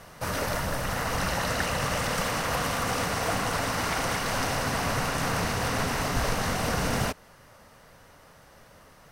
Ocean waves at Point Reyes. Edited as a loop.
beach, close, field-recording, loop, ocean, Point-Reyes, sea, seashore, slosh, splash, stereo, water, waves, wet